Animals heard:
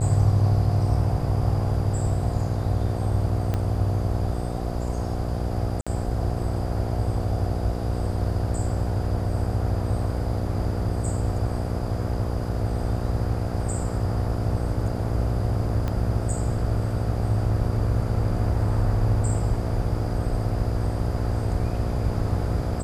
unidentified bird